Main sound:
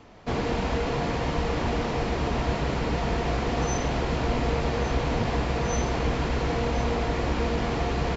fan